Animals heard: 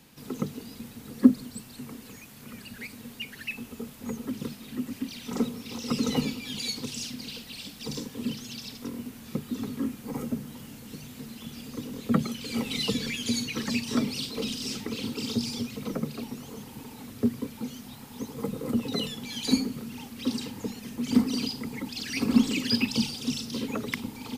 Common Bulbul, White-browed Sparrow-Weaver, White-headed Buffalo-Weaver